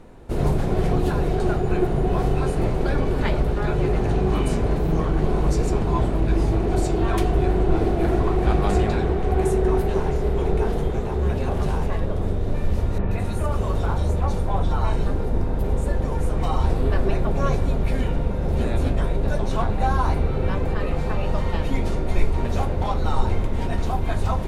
Bangkok Skytrain BTS
Recording taken inside a Bangkok Skytrain during the day.
Thailand, BTS, Skytrain, Train